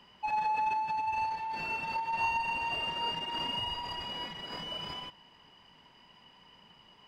Increasing in pitch and pulsing over a 30-second period. Part of the 'Rise' sample pack.
distortion, rise, electronic, crescendo